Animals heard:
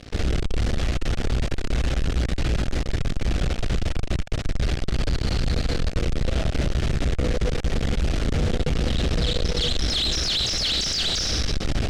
Eastern Wood pewee, Mourning Dove, Pine Warbler, Red-eyed Vireo